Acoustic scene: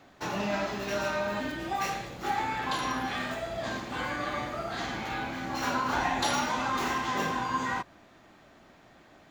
cafe